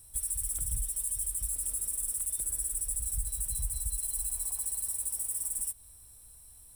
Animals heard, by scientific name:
Diceroprocta vitripennis